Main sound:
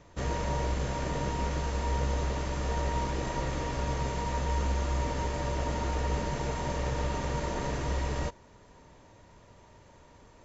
fan